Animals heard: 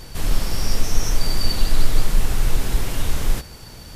Black-throated Green Warbler